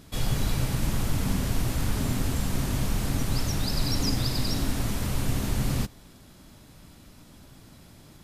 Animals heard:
Common Yellowthroat, Golden-crowned Kinglet, Hermit Thrush